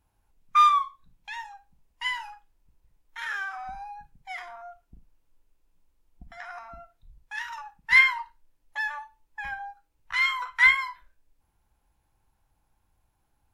dog whining 2
whine, whining, Czech, dog, CZ, Panska